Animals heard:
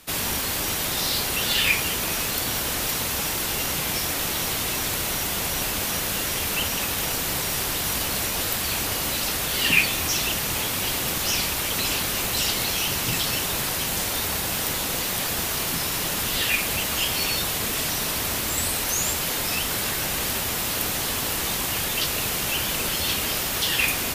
Red-cheeked Cordonbleu